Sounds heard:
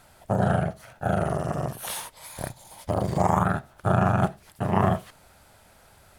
growling, dog, domestic animals and pets, animal